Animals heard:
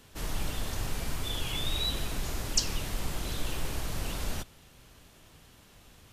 Eastern Chipmunk, Eastern Wood pewee, Red-eyed Vireo